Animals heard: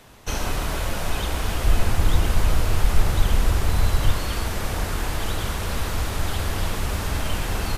Black-throated Blue Warbler, Black-throated Green Warbler, Red-eyed Vireo